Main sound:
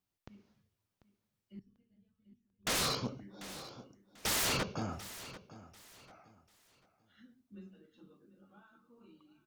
cough